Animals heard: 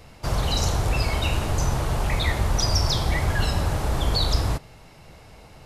Gray Catbird